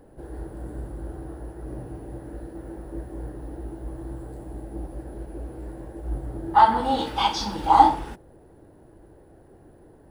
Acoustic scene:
elevator